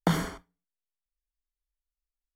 snare dnb 1
made by mixing synthesized sounds and self-recorded samples, compressed and EQ'd.